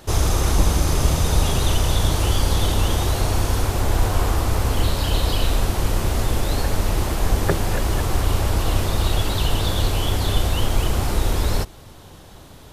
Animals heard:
Black-throated Blue Warbler, Eastern Wood pewee, Mourning Warbler, Purple Finch, Red Squirrel, Scarlet Tanager